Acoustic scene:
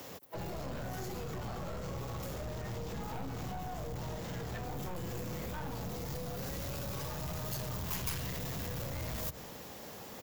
restaurant